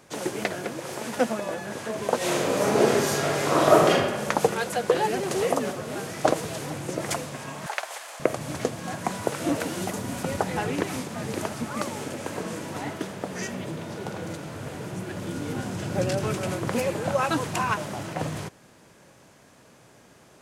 20100402.Brugge.street.03
street ambiance in Brugge (Bruges, Brujas), with horse cart passing close, voices in different languages, and street musician playing a 'funky' violin. Some wind noise. Olympus LS10 internal mics.